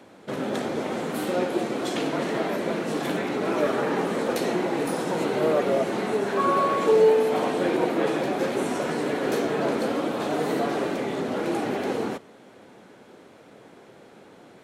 office ambience
People talking in a brazillian registry office.